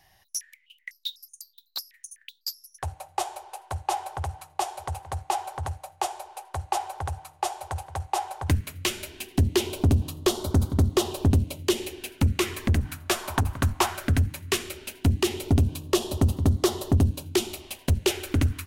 Zajo Loop22 02 allinone-rwrk
a few experiments processing one of the beautiful hip-hop beat uploaded by Zajo (see remix link above)
all variations in one file, (also available as individual loops)
drumnbass, loop, beat, processing, pitch, dj, downtempo, idm, mix, drum, drum-track, compression, hiphop, filter, breakbeat, dub, dirty, glitch, percussive, heavy, distorsion, liquid, dnb, club, phaser, construction-kit, hard, double-tempo, electro, phat